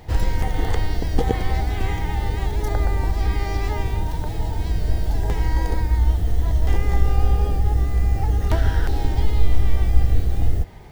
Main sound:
mosquito